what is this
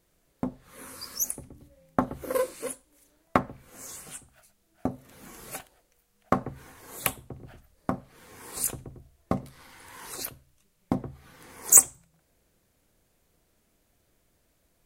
SonicSnaps MB Jari2
mobi, cityrings, belgium, sonicsnaps, soundscape